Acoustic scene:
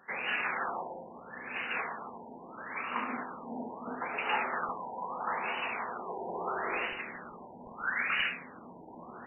restroom